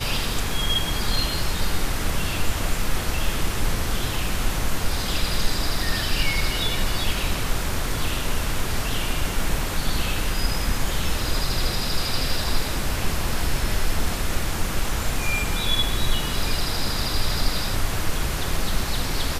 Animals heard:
Blackburnian Warbler, Dark-eyed Junco, Hermit Thrush, Ovenbird, Red-eyed Vireo